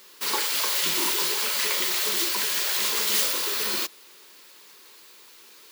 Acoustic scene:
restroom